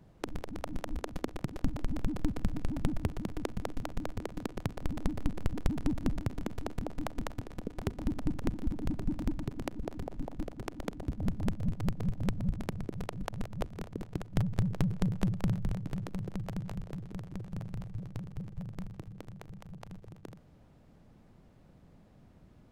synthetic, cricket-like sounds/atmo made with my reaktor-ensemble "RmCricket"
clicks, atmosphere, glitch, cricket, synthetic, noise